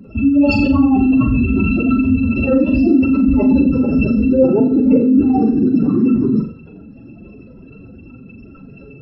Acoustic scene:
subway station